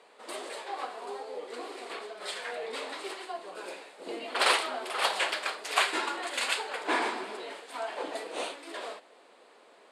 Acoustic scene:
kitchen